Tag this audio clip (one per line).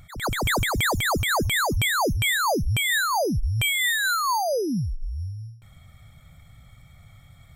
decay
decaying
descending
effect
fading
FX
noise
pitch
pitchshift
soundeffect
synthesizer
VSTi